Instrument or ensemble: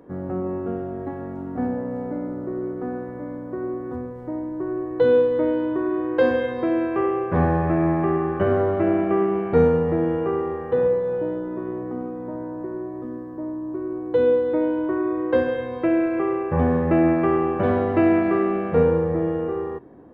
solo piano